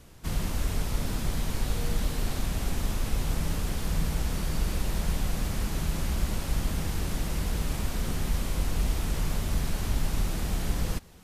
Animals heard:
Black-throated Green Warbler, Ovenbird